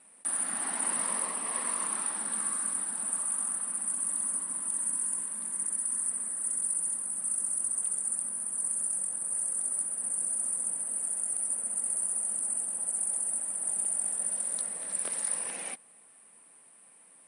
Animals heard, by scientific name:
Tettigonia viridissima